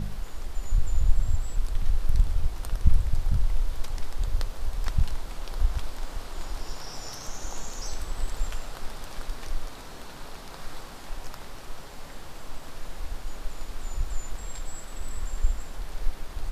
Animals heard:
Golden-crowned Kinglet, Northern Parula